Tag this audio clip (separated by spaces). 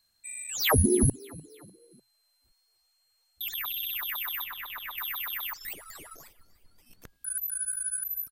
glitch bending toy phone turkish circuit